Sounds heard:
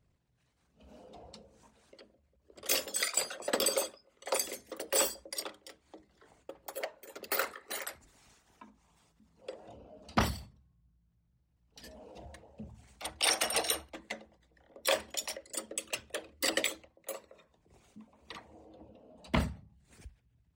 cutlery dishes, wardrobe drawer open close